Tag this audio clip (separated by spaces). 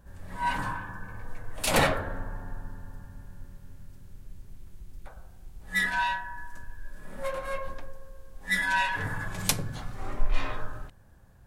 abstract creak creaking creaky creepy door hinges menacing metal old springs squeaky wood